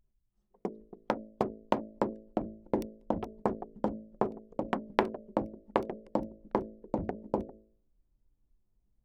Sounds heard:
run